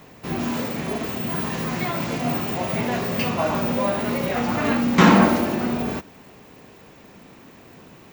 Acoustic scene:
cafe